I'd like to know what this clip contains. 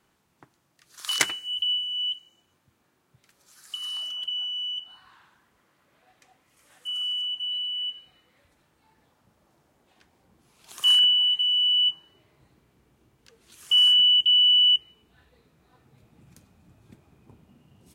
Subway, card swipe, insufficient fare
Swiping a Metrocard with insufficient fare in the NYC subway produces a triple-beep
fare, insufficient, metro, metro-card, Metrocard, MTA, new, new-york-city, NYC, subway, swipe, underground, york